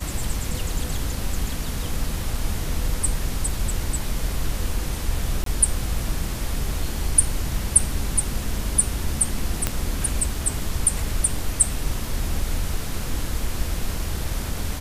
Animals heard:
American Goldfinch, Black-throated Green Warbler, Unknown